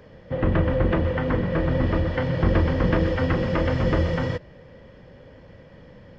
Dark Synth Drone Action Mood Atmo Cinematic Film Music